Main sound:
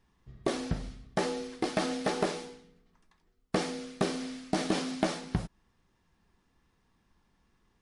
drums